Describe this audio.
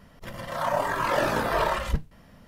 Box 25x25x7 thin ROAR 006
The box was about 35cm x 25cm x 7cm and made of thin corrugated cardboard.
These sounds were made by scrapping the the box with my nail.
They sound to me like a roar.